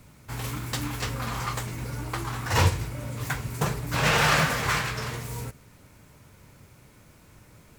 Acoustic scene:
cafe